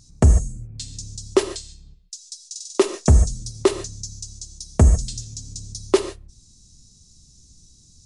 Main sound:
drums